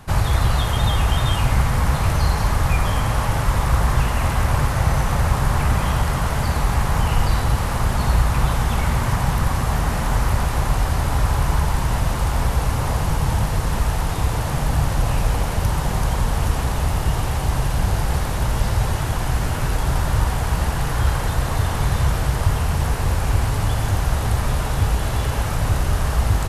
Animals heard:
Gray Catbird, Veery